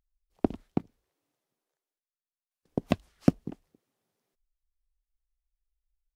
child footsteps (Foley) wearing sneakers and walking on wood.
KM201-> ULN-2.